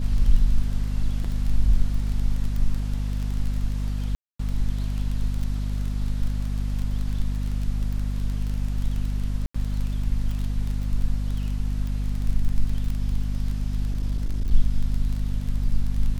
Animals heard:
Ovenbird, Red-eyed Vireo